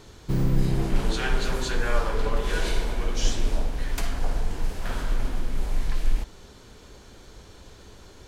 sagrada familia cathedral midnight mass 2
atmosphere, cathedral, church, ambience